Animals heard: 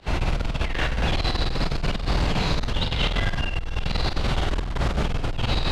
Pine Warbler, Red-eyed Vireo, Veery, Wood Thrush